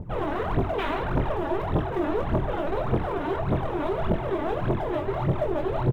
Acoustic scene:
elevator